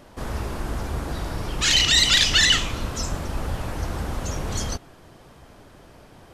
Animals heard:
Crimson-fronted Parakeet, Rufous-capped Warbler